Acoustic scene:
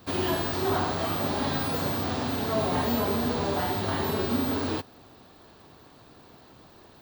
cafe